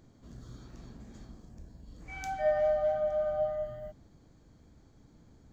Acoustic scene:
elevator